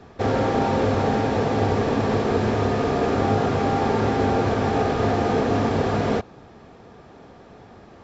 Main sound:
fan